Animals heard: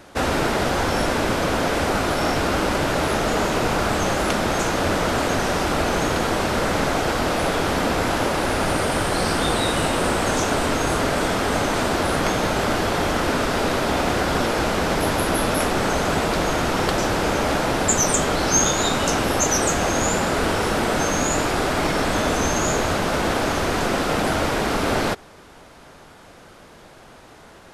Buff-throated Saltator